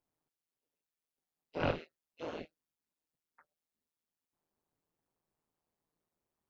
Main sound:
sniff